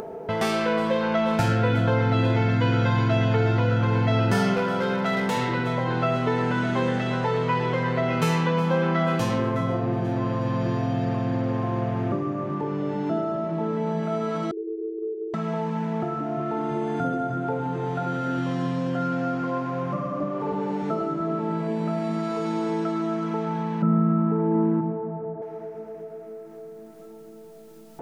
Electronic bells and chords.